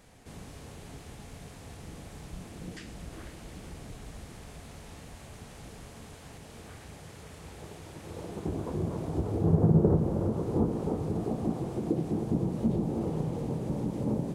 Some more nice thunderclaps from the same storm.
1:09 - Recorded July 1988 - Danbury CT - EV635 to Tascam Portastudio.
field-recording, thunder